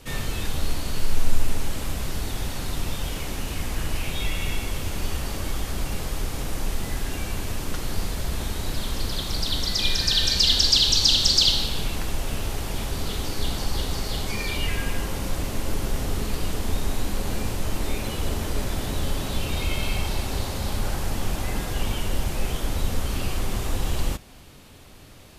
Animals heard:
Black-throated Blue Warbler, Eastern Wood pewee, Ovenbird, Red-breasted Nuthatch, Red-eyed Vireo, Veery, Wood Thrush